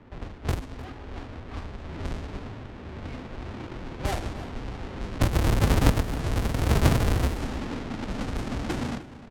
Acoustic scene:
residential area